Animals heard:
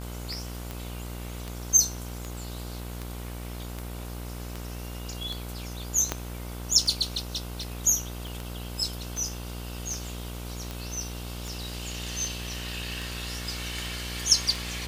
Baglafecht Weaver, Speckled Mousebird